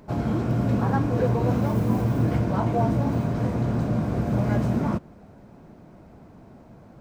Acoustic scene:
subway station